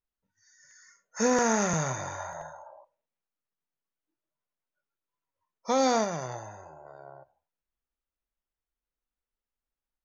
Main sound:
sigh